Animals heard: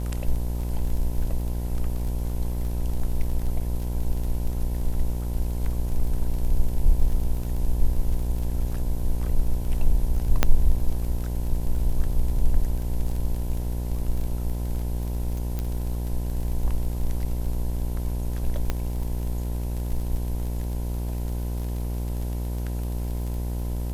White-crowned Sparrow